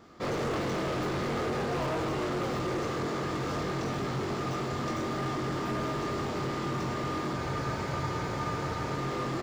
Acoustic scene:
subway